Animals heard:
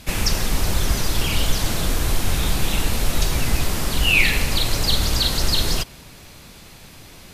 Chestnut-sided Warbler, Ovenbird, Red-eyed Vireo, Veery